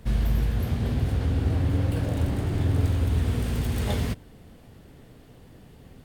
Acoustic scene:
bus